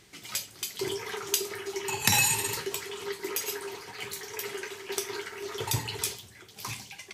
Washing Up
The sounds of someone washing dishes, clanking and clinking cutlery and dishes.